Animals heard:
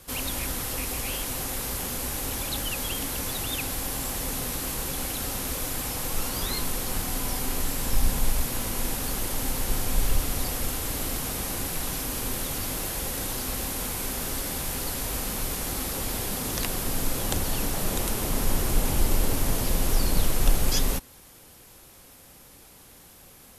Hawaii Amakihi, House Finch, Warbling White-eye